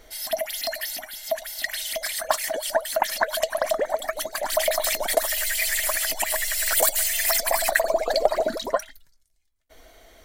Bubble Airy Sequence
Air Can descending into glass of water